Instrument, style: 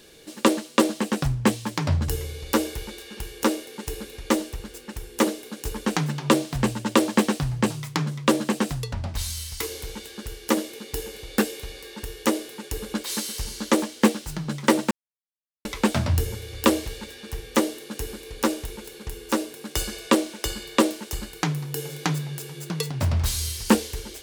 drum kit, rock